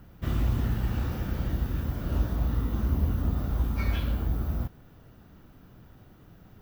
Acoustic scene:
residential area